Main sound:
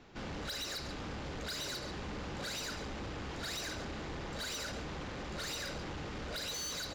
slide rail